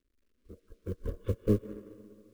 Short Evil Laugh 2
Sound of a man quickly laughing, useful for horror ambiance